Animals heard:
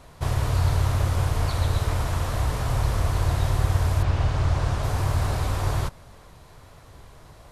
American Goldfinch